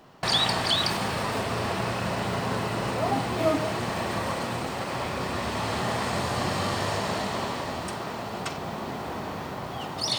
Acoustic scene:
residential area